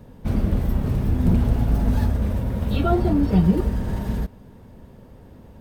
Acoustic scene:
bus